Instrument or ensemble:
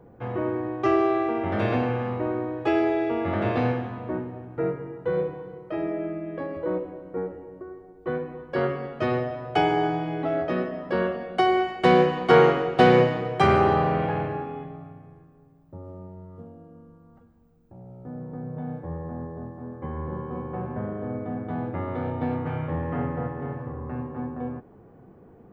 solo piano